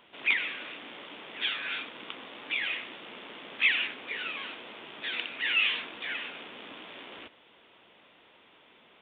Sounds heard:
bird vocalization and bird call and bird song, bird, wild animals, animal